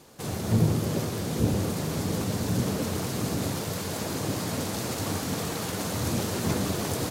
Some nice rain and thunder noises I just recorded.
The audio was recorded with a the t.bone "SC 600" with a cardiod polar pattern.
Enjoy!
Rain, thunder, noise, atmosphere, sample, ambience, ambient, free, car, field-recording